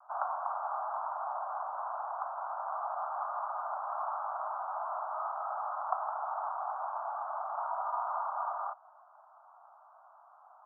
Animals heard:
Canada Goose